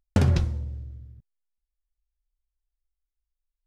tom roll 2
From the drumkit used on the Black Bottle Riot album "Soul In Exile".
Played by Pieter Hendriks, Recorded by Sven Lens.